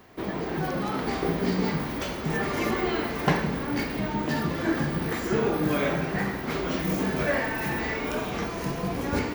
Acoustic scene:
cafe